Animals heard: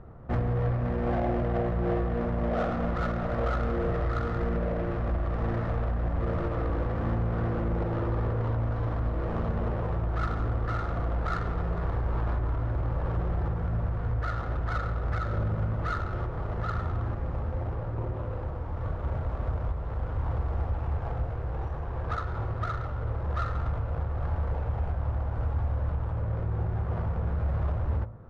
American Crow, Brown-headed Cowbird, Ovenbird